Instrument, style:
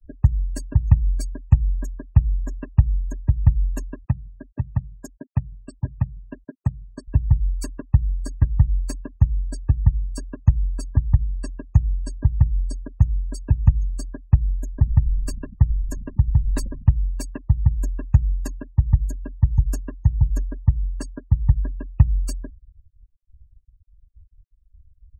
drum kit, afrobeat